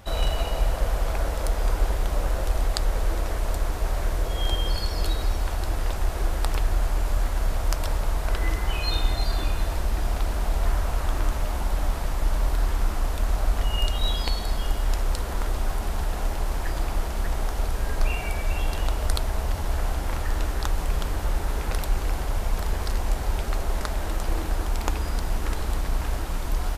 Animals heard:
Hermit Thrush